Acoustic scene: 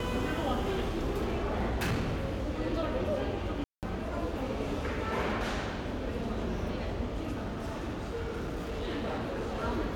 subway station